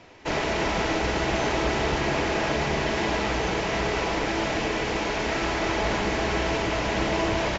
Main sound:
fan